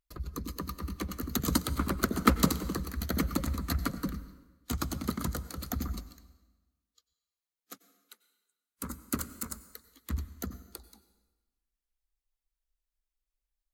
Typing (HP laptop)
Me typing on the keyboard of this very laptop from which I am uploading this sound. Recorded with HQ Recorder for the iPhone.
typing, keys, office, computer, tech, messaging, key, text, keyboard, pc, Lenovo, technology, message